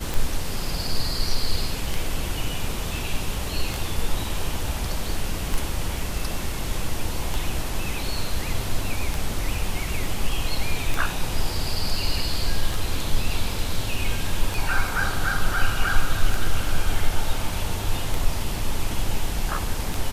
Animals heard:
American Crow, American Robin, Blue Jay, Eastern Wood pewee, Hooded Merganser, Pine Warbler